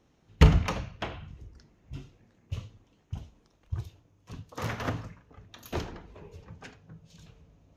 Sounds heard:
door open close, footsteps, window open close